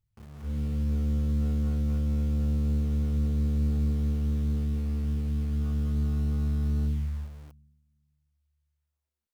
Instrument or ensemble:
contrabass